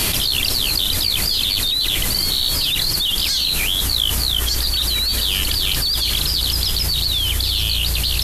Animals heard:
Eurasian Skylark, Hawaii Amakihi